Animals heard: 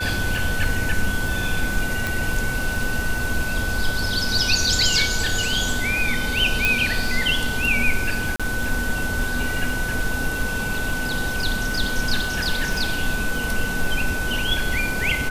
American Robin, Black-and-white Warbler, Black-throated Blue Warbler, Blue Jay, Chestnut-sided Warbler, Ovenbird, Rose-breasted Grosbeak, Wood Thrush